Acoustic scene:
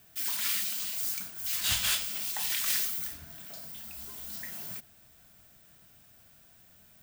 restroom